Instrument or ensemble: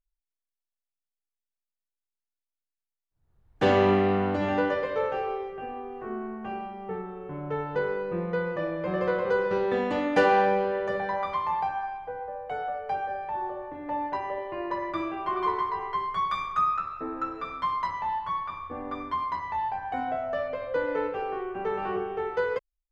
solo piano